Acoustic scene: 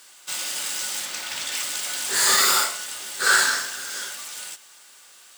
restroom